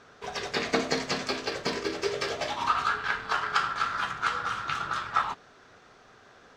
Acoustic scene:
restroom